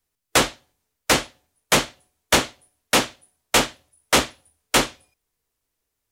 GUNRif M1 GARAND GUNSHOT MP
Field recording of an M1 Garand being shot in a small room. This sound was recorded at On Target in Kalamazoo, MI.